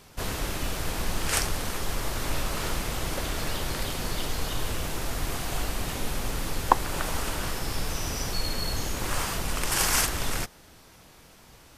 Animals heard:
Black-throated Green Warbler, Ovenbird, Red-eyed Vireo